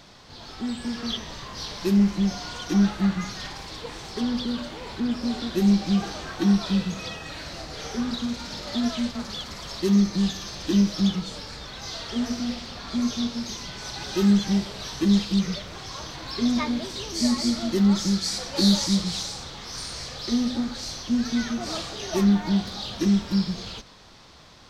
Calao Terrestre 04
Song of two males of Southern Ground Hornbill (Calao terrrestre, scientific name: Bucorvus leadbeateri), and ambient sounds of the zoo.
Barcelona, Calao, Spain, Zoo, ZooSonor, animals, birds, field-recording